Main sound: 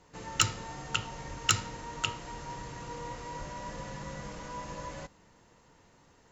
valve